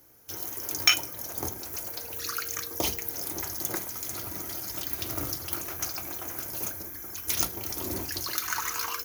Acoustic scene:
kitchen